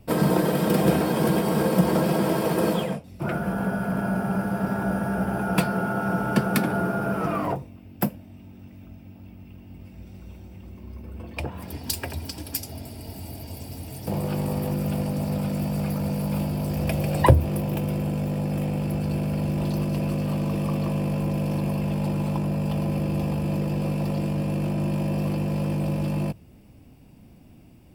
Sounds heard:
coffee machine, running water